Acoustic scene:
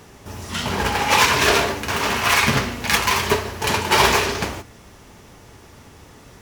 cafe